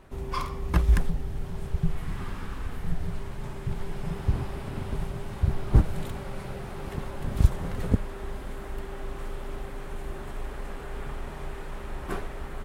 Sending the pneumatic capsule through the tube to the teller at the bank.
drive-thru, suction, neumatic, tube, bank